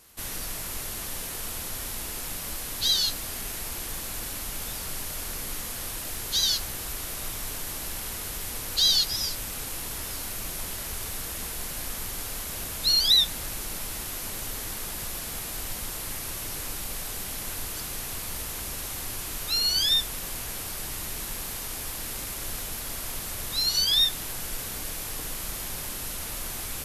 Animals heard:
Hawaii Amakihi